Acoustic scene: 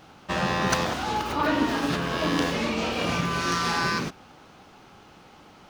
crowded indoor